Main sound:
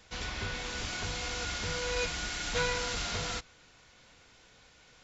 slide rail